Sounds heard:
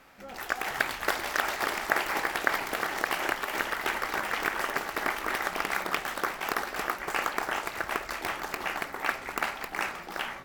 applause, human group actions